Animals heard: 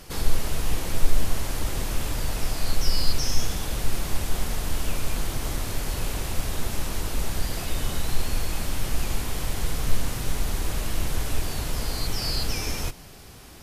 Black-throated Blue Warbler, Eastern Wood pewee, Ovenbird